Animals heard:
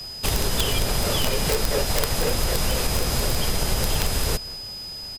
American Robin, Common Raven